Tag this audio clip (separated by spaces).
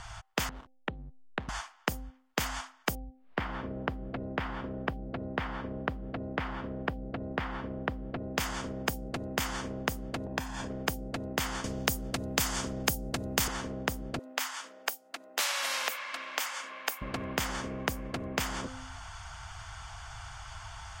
Hit LeAd techno Kick bounce Reason house music Punch pan